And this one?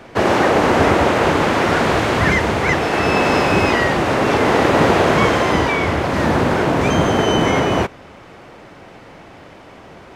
Atmosphere - Shore (Loop)
I´ve made this atmo with padshop pro. This is no field recording ;) If you wanna use it for your work just notice me in the credits.
Check out my other stuff, maybe you find something you like.
For individual sounddesign or foley for movies or games just hit me up.